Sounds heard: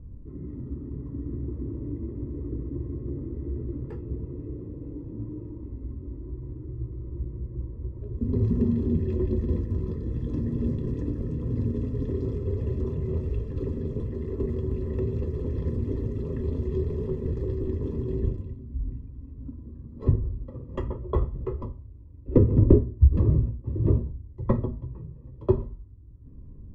cutlery dishes, light switch, running water, wardrobe drawer open close